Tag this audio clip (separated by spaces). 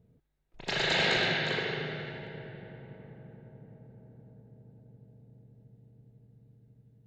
Reverb Spring Amp